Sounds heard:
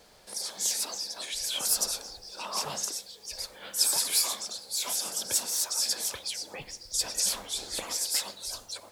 whispering, human voice